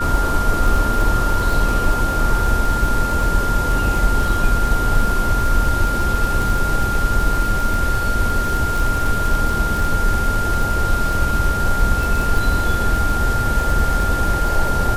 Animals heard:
Hermit Thrush, Red-eyed Vireo